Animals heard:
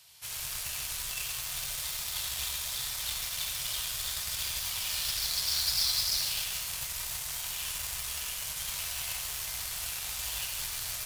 Ovenbird, Red-eyed Vireo